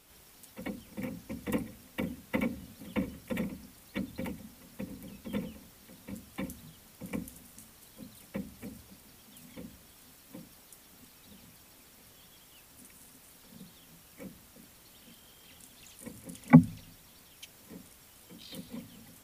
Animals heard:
Fork-tailed Drongo